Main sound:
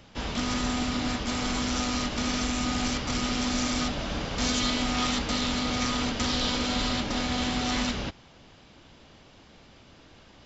slide rail